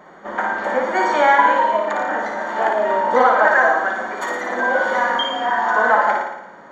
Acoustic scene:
crowded indoor